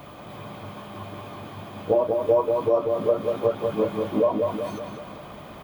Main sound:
cough